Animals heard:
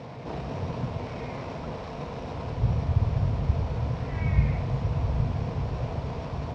Long-tailed Manakin